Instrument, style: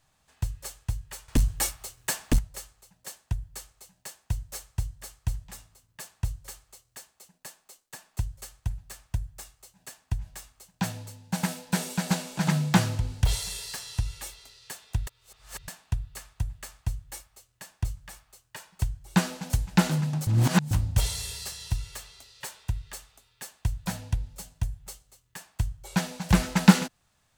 drum kit, neworleans